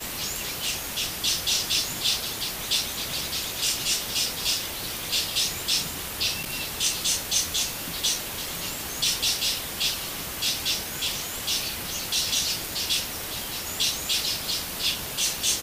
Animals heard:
Mocking Cliff-Chat